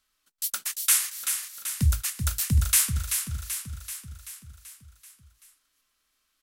chillout beat
An ambient drum loop created on flstudio, hats have added delay
130-bpm, ambient, beat, chill-out, drum, loop